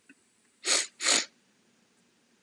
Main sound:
sniff